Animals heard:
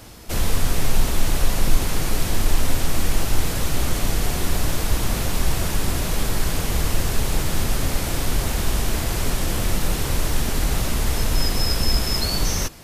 Black-throated Green Warbler